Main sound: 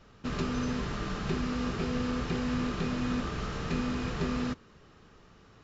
slide rail